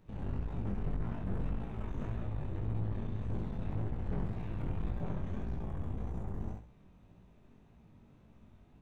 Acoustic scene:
bus